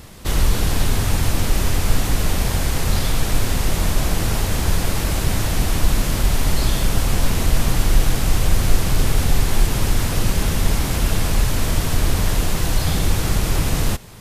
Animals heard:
Ovenbird, Yellow-bellied Flycatcher